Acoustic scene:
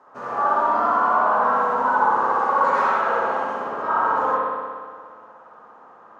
crowded indoor